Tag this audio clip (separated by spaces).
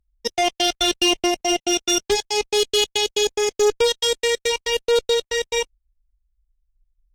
sounds awesome chords hit drums digital drum video samples loops game synthesizer music melody synth sample loop 8-bit